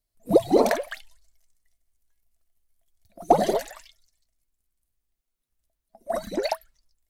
Bubbles Short Bassy Bursts
Short Bass Bubble Burst
Bubble, Short, Burst